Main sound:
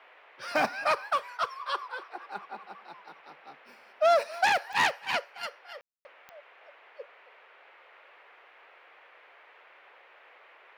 laughter